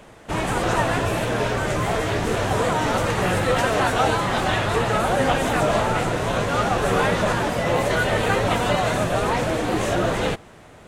crowd terrasse
Busy outdoor crowd talking and laughing outside St-Sulpice bar in Montreal, recorded with microtrack's T-microphone